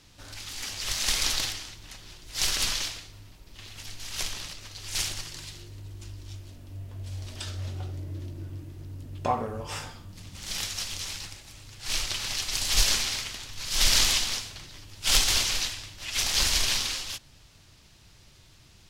HOT SIGNAL.Leaf sounds I recorded with an AKG c3000. With background noise, but not really noticeable when played at lower levels.When soft (try that), the sounds are pretty subtle.
shrubbery, noise, bush, bushes